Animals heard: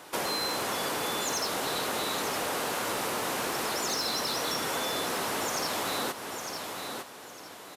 MacGillivray's Warbler, Mountain Chickadee